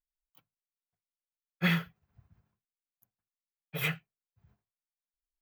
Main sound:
sneeze